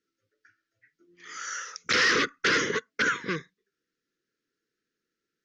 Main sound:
cough